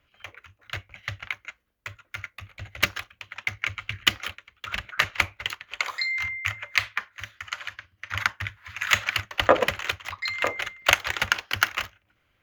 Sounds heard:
keyboard typing, phone ringing